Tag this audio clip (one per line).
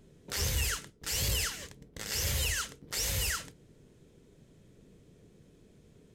machine
hydraulic
pneumatic
machinery
robot
mech